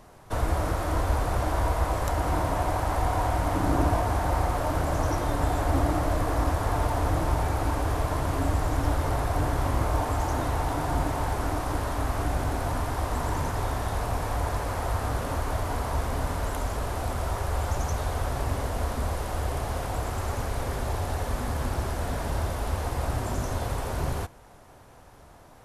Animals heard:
Black-capped Chickadee